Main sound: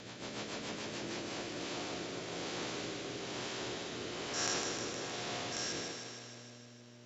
valve